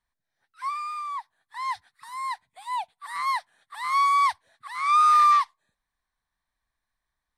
woman Yvonne screams painfully2
Yvonne screams painfully, torture-sounds
cry, scream